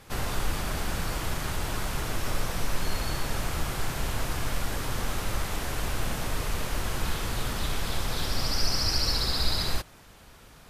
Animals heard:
Black-throated Green Warbler, Dark-eyed Junco, Ovenbird, Pine Warbler